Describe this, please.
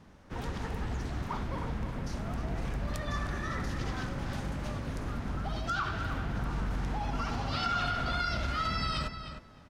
Schoolyard-Helsinki-spring
A schoolyard in suburb of Helsinki. One class has a break outside, probably agegroup in 7-9. Spring 2020, light rain almost mist, some birds and traffic. Occasional drip of rain from a tree above. Reflections from nearby buildings, faint rumble of main street in background.
Stereo AB pair Line Audio CM3 -> Tascam HD-P2 -> normalization
ext, helsinki, field-recording, atmo, kids, traffic, urban, birds, school